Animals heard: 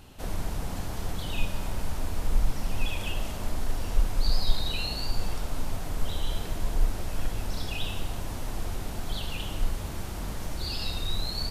Eastern Wood pewee, Red-eyed Vireo